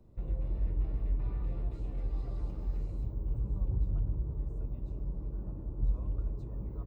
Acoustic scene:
car